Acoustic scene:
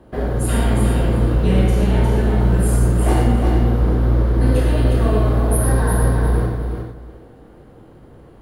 subway station